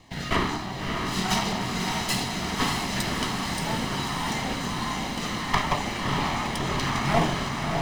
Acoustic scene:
cafe